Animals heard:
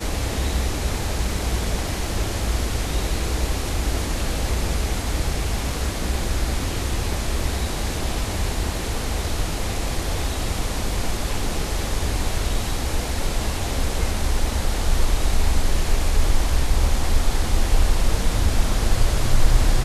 Eastern Wood-Pewee